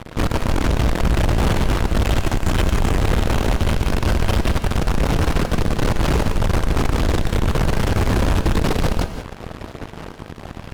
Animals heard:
Black-and-white Warbler, Black-throated Blue Warbler, Dark-eyed Junco, Red-breasted Nuthatch, Red-eyed Vireo